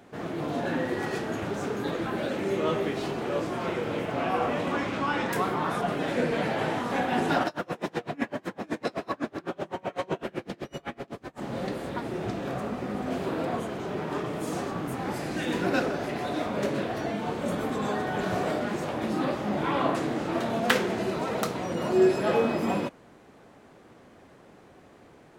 Cards at Student Canteen (surround ambience)
Surround ambience recording of students sitting outside the canteen talking and playing cards. Recorded in the Piazza (University of Pretoria student centre) using double MS. Sennheiser MKH40 on rear and front Mid, and Sennheiser MKH30 on shared Side, decoded into a 5.1 mix.